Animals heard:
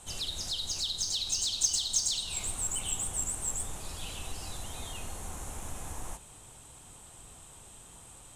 Black-and-white Warbler, Ovenbird, Red-eyed Vireo, Scarlet Tanager, Veery